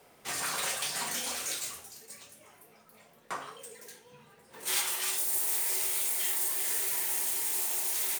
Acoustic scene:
restroom